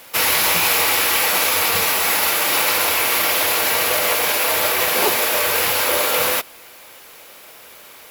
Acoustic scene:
restroom